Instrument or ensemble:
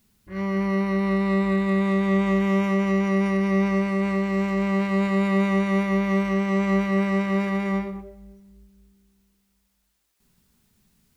cello